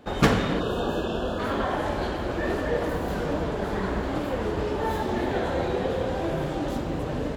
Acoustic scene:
crowded indoor